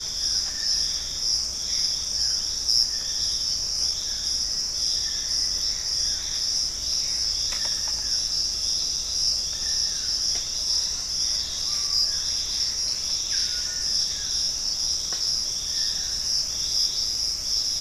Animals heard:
Black-faced Antthrush, Black-spotted Bare-eye, Dusky-throated Antshrike, Gray Antbird, Hauxwell's Thrush, Piratic Flycatcher, Screaming Piha